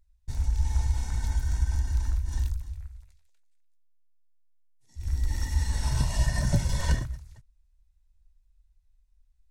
Moving the grave stone.With stone sand(5lrs,mltprcssng)
The sound of a gravestone slab being dragged. Various movement variations. Subsound with chipped small stones and sand. Enjoy it. If it does not bother you, share links to your work where this sound was used.